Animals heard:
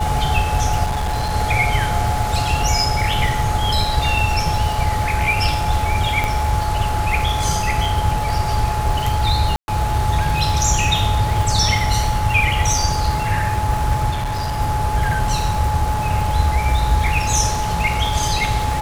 Gray Catbird